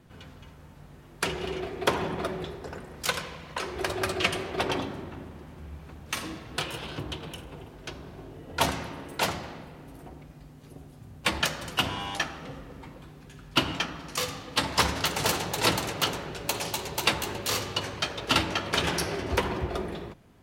Flipperi, peliautomaatti / Pinball, an old pinball machine, 1960s, mechanical playing sounds in an echoing hall
Flipperi, 1960-luku. Mekaanisia peliääniä isossa kaikuvassa tilassa.
Paikka/Place: Suomi / Finland / Helsinki, Natsa (Nylands Nation)
Aika/Date: 17.02.1970
Field-Recording, Device, Games, Yle, Laitteet, Laite, Pelaaminen, Suomi, Peli, Pelit, Yleisradio, Pinball-game, Finland, Game, Arcade-game, Peliautomaatti, Finnish-Broadcasting-Company, Soundfx, Tehosteet